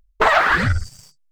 Creature Voice, A3, Dry
Raw audio of scraping a wet polystyrene bodyboard with my hands. Then processed and edited with a pitch shifter in Cubase to sound like a creature. Part of a sound library that creates vocalization sounds using only a bodyboard.
An example of how you might credit is by putting this in the description/credits:
The sound was recorded using a "H1 Zoom recorder" and edited in Cubase on 16th August 2017.
vocalisation, bodyboard, BB, Hidden, creature, monster, stretch, Voices, vocalization, surfboard